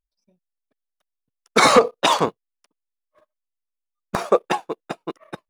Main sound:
cough